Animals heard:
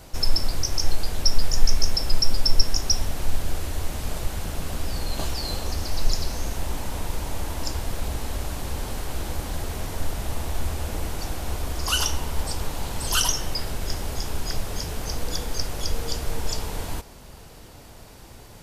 Black-throated Blue Warbler, Downy Woodpecker, Hermit Thrush, Mourning Dove, Unknown